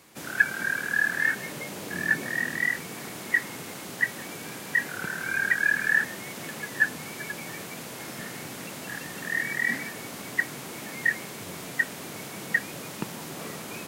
Cloud Forest Frogs
Cloud forest night-time frog chorus, along Machu Picchu Inca Trail at 3650 meters, near Phuyupatamarca, Peru
nature, frog, South-America, equator, trek, Machu-Picchu, Peru, nature-sounds, rainforest, hike, field-recording, forest, frogs, mountain